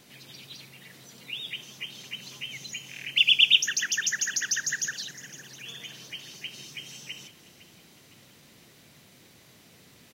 Nightingale song recorded in the scrub, other bird (Serin, Warbler) calls in background.